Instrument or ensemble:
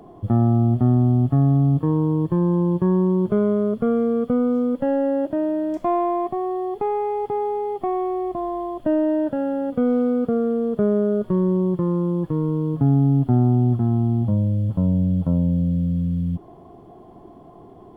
electric guitar